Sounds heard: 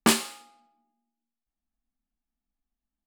snare drum, drum, percussion, musical instrument, music